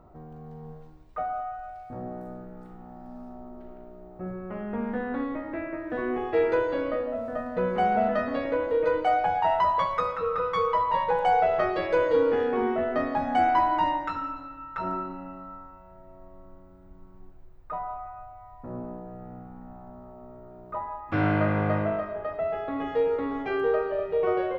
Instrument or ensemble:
solo piano